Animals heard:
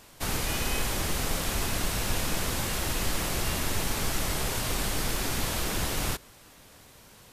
Golden-crowned Kinglet, Red-breasted Nuthatch